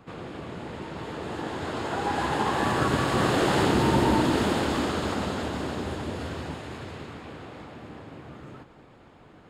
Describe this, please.
Wooden coaster
The sounds of a wooden roller coaster.
roller, amusement, Achterbahn, themepark, atmosphere, wooden, coaster, park, thrill, environment, wood